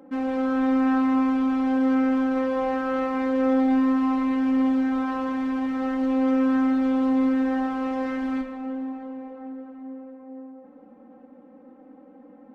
Cello C midi 72
A synthesised cello sound - played and held at midi note 72 C - made in response to a request from user DarkSunlight
electronic, cello, ambience, synth